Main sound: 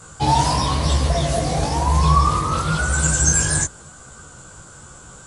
siren